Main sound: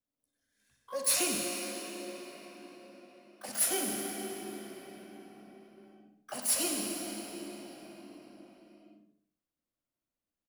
sneeze